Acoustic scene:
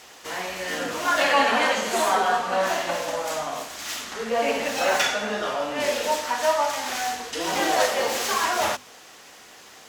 crowded indoor